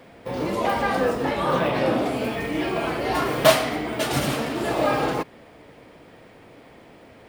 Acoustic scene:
cafe